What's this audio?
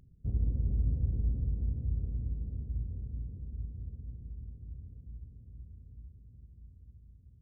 Deep reversed boom (with reverb)
This is a slow, low pitched, boom that has been reversed and reverb effect has been added to it. Perfect for a eerie atmosphere! Created using FL Studio 10, using their kick sound. This is my first sound. Enjoy.
weird, scary, eerie, awake, reverse, horror, deep, atmosphere